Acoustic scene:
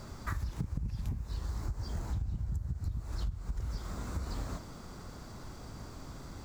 park